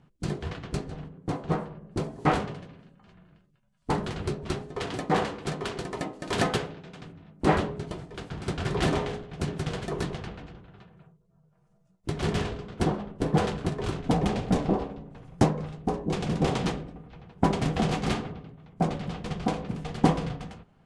Duct impacts
Shaking and banging a large empty metal box.